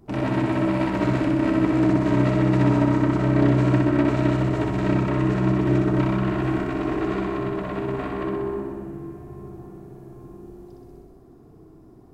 burning iceberg
recordings of a grand piano, undergoing abuse with dry ice on the strings
screech, abuse, dry, ice, piano, scratch, torture